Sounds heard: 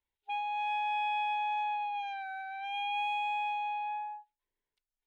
wind instrument and woodwind instrument, musical instrument, music